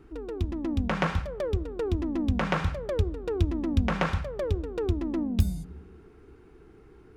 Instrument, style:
drum kit, rock